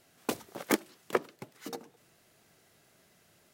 A very short series of quick footsteps on loose wooden planks, recorded at close range.